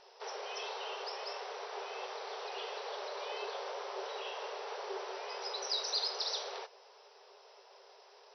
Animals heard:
Black-and-white Warbler, Canada Warbler, Red-breasted Nuthatch, Red-eyed Vireo